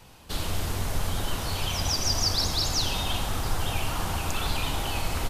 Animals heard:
American Robin, Chestnut-sided Warbler